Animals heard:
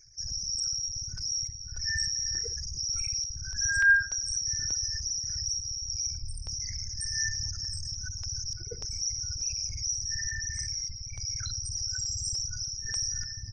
Amazonian Motmot, Cinereous Tinamou, Hauxwell's Thrush, Little Tinamou, Plumbeous Pigeon, White-throated Toucan